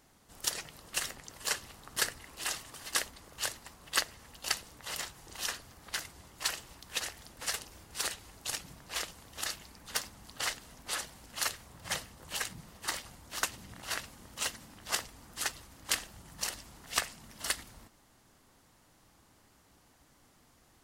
Footsteps, Muddy, A
Raw audio of footsteps in some squelchy mud. There is a distant firework going off around the 30 second mark.
An example of how you might credit is by putting this in the description/credits:
squelch, mud, footsteps, muddy, squidgy, step, foot, steps, footstep